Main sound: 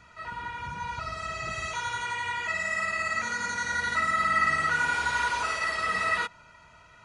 siren